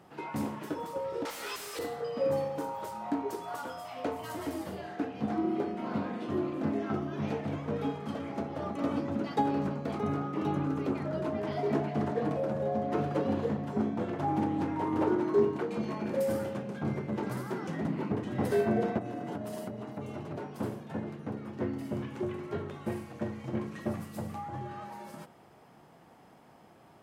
Chaos Music at MiM
This is a field recording from inside the "Experience Gallery" of the Musical Instrument Museum (Phoenix, Arizona). The Experience Gallery is full of gongs, bells, drums, gamelan instruments, stringed instruments, marimbas, xylophones, and even a theremin. A schoolgroup of children were let loose at the time of this recording.
Recorded in stereo with a Sony PCM-D50 (onboard mics, wide pattern) while in motion.
marimbas, gamelan, chaos, bells, musical-instruments, gongs, children, bedlam, noise, guitars, random, kids, strings, museum